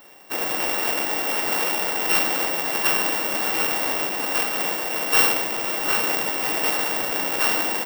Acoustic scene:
elevator